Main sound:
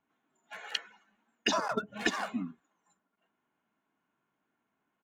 cough